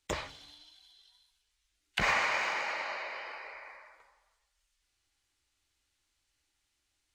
NOT Darth Vader
breath, fx